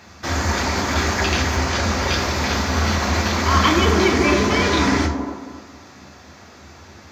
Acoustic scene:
park